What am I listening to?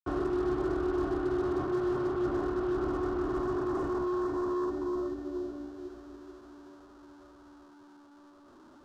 Breaking the Atmophere (The Wait)
A single hit cinematic sound